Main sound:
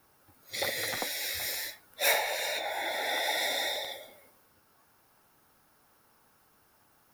sigh